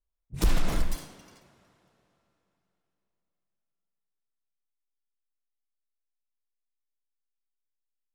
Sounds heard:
explosion